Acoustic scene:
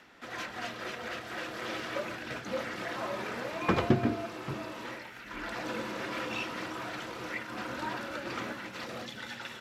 kitchen